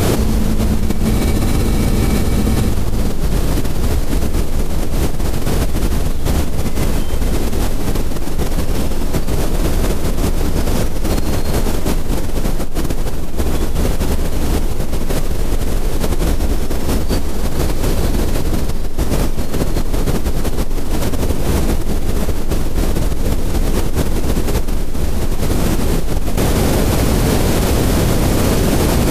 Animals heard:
Black-throated Green Warbler, Hermit Thrush